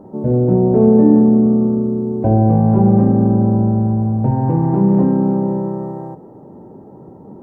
Piano loops 040 octave down short loop 120 bpm
120, 120bpm, loop, music, Piano, reverb, samples, simple, simplesamples